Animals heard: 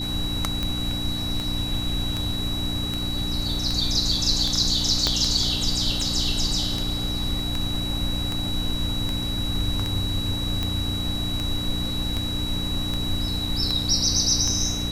Black-throated Blue Warbler, Chestnut-sided Warbler, Eastern Wood pewee, Hermit Thrush, Mourning Warbler, Ovenbird